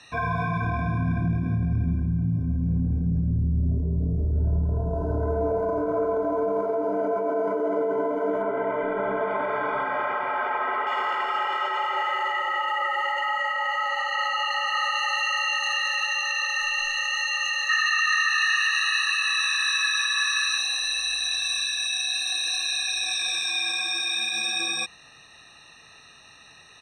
P4+P5 in 37.5 Hz (ambience)
feedback loop going through an improperly connected electrostatic mic, delays, pitch shifters (to justly tuned perfect fourths and perfect fifths), and reverb
ambience, ambient, atmospheric, evolving, feedback, loop